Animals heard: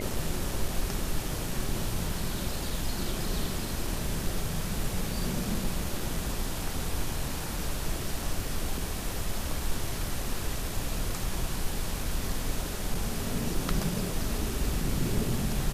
Blackburnian Warbler, Ovenbird